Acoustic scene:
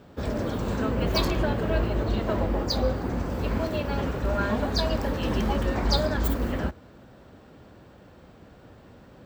park